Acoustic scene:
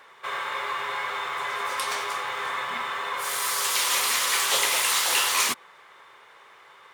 restroom